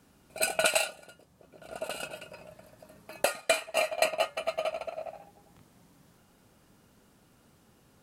Rolling Can 01
Sounds made by rolling cans of various sizes and types along a concrete surface.